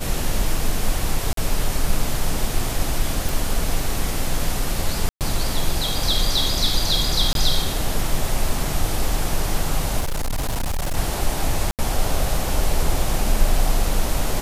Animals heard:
Common Yellowthroat, Ovenbird